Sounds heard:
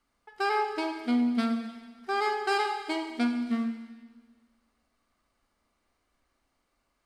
wind instrument and woodwind instrument, musical instrument, music